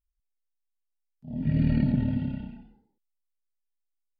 A lion growl (not real of course, but it sounds real!).
If you enjoyed the sound, please STAR, COMMENT, SPREAD THE WORD!🗣 It really helps!